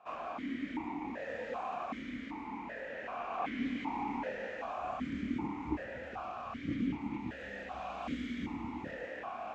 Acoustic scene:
street